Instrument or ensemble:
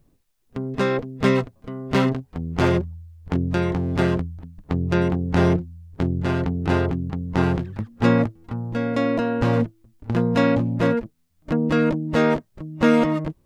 acoustic guitar